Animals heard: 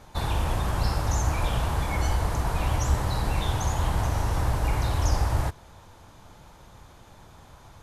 Gray Catbird